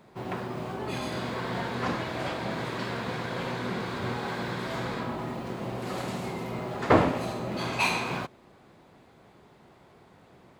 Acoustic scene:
cafe